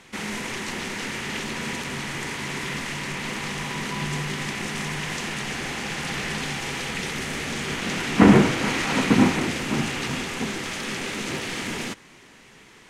This is a recording made back in 1981 onto open reel tape dubbed to TDK Metal cassette tape.Two condenser mikes resting in a partially open window to record storm.... luckily for me, the recording was enhanced by the sound of a passing fire engine... in fact two!Tho it was raining so hard, I think the fire was probably out before they got to the scene!
engine, fire, fire-engine-siren, old-style-english-fire-engine-siren, rain-on-window, siren, storm, thunderstorm, thunderstorm-with-fire-engine-passing